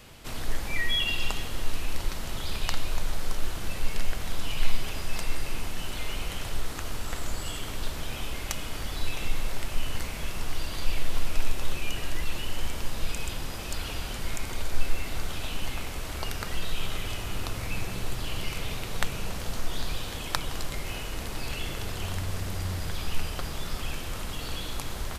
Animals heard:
American Robin, Red-eyed Vireo, Wood Thrush, Yellow-rumped Warbler